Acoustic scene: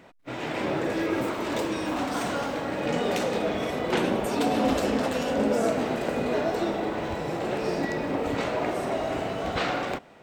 crowded indoor